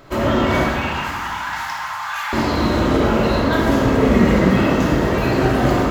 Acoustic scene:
crowded indoor